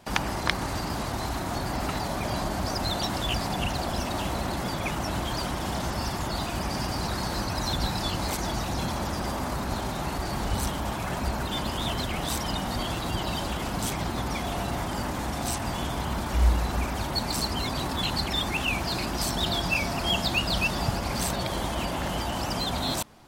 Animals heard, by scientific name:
Chorthippus brunneus